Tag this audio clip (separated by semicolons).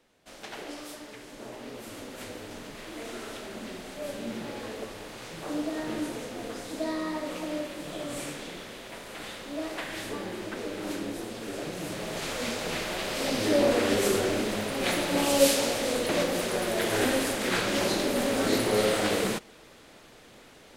ambiance; exhibition; field-recording; museum; spanish; voice